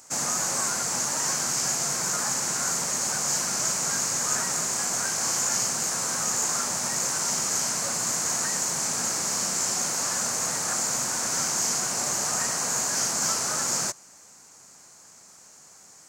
geese copake farmland 1
Rural ambience with Canadian geese near the hamlet of Copake Falls, in rural upstate New York, USA, in October, at dusk. Geese gathering and calling to one-another in the distance in a harvested field. Crickets and other nocturnal insects chirping in the nearby vicinity. In the distance, the rapids of a stream and far-off highway traffic.
Recorded with a Sony PCM-D50 with 120-degree mic pattern (wide stereo imaging). High-pass EQ applied.
(1 of 2)
geese, new-york, copake, columbia-county, ambience, farmland, rural, evening, ambient, crickets, canadian-geese